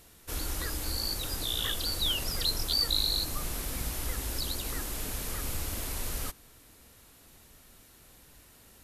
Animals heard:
Erckel's Francolin, Eurasian Skylark